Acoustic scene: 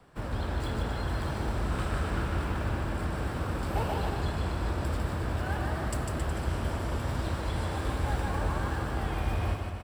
park